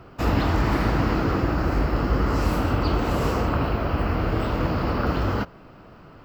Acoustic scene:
street